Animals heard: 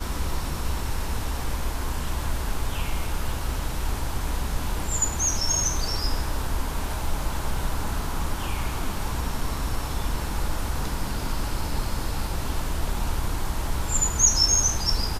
Brown Creeper, Dark-eyed Junco, Pine Warbler, Veery